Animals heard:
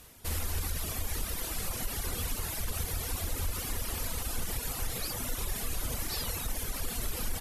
Hawaii Amakihi